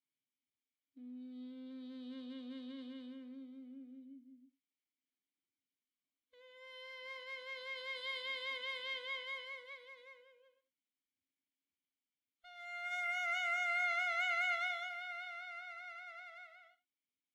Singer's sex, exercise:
female, long tones